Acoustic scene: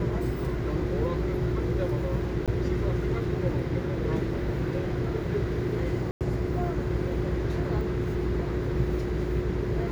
subway